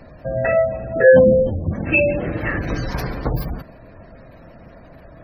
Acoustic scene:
elevator